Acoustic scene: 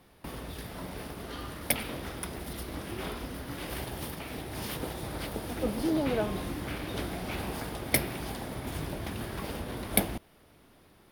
subway station